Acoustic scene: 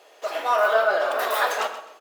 restaurant